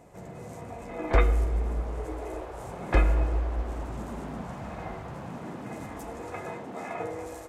small-perussion sounds, pitched very low combined with noise and some fx. enjoy.
air, athmo, deep, drone, effect, high-resolution, scifi, sfx, wired